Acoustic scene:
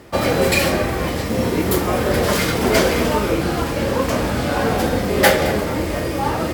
restaurant